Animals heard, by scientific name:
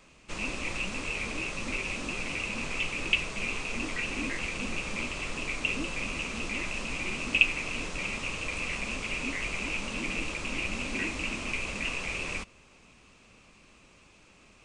Boana bischoffi, Leptodactylus latrans, Sphaenorhynchus surdus